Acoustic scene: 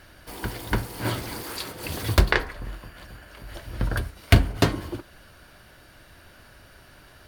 kitchen